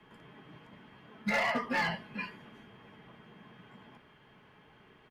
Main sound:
cough